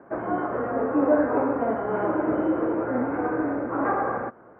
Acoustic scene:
subway station